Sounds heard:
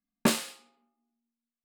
snare drum, drum, percussion, musical instrument, music